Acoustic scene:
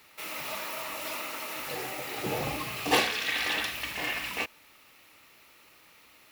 restroom